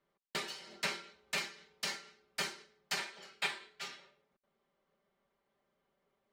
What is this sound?
Hammering Metal
Hammer hitting metal.
industrial, metal, noise, welding